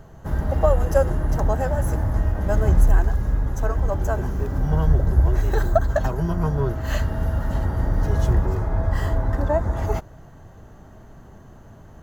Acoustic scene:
car